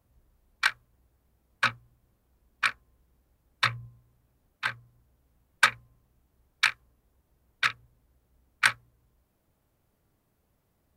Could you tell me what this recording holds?
Wall Clock hands sound
Sangtai 6168 clock motor/hands from a wall clock
Cleaned with Rx7 + WNS plugin
clock, hands, manecillas, mecanismo, mechanism, reloj, reloj-de-pared, tick-tock, tictac, wall-clock